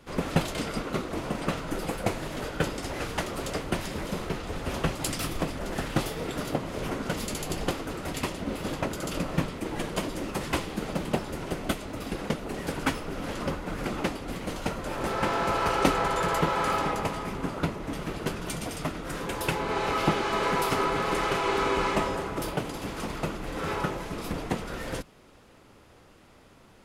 NH&IRR New Hope PA
The New Hope & Ivyland Railroad is located in New Hope, Pennsylvania, USA. Basically, it's a tourist railroad that gives visitors the experience of riding in an old fashioned train. You take a short trip out (too short in my opinion) and a short trip back to the station. Since I wanted clean sound, my wife decided to surprise me by paying for the private seats on the very back (outside) of the train. Think of old pictures of presidents waving from the rear of a moving train...that place!
So, with ZoomH4N Pro in hand, I recorded the ENTIRE trip from station to station. There's lots of good, old fashioned, clickity-clackity track in this one. A rarity these days as most tracks are now put down with out breaks for miles at a time.
Christopher
train, ambient, general-noise, tone, tailroad, surroundings, environment, sound, train-tracks, background-sound, atmos, background, atmospheric, atmo, ambience, general-sounds, experience, soundscape, field-recording, train-whistle, atmosphere, sound-scape, train-crossing, ambiance